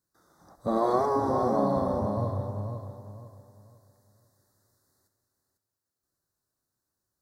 groan with echo